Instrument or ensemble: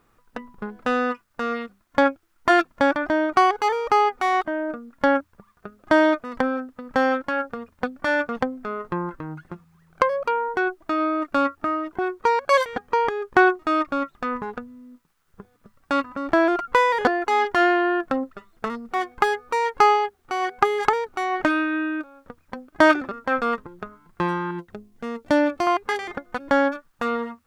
acoustic guitar